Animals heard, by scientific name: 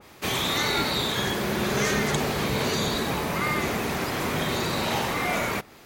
Yoyetta celis